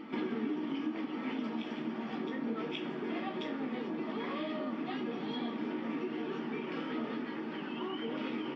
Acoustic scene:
park